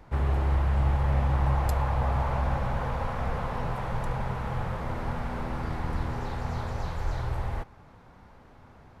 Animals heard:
Ovenbird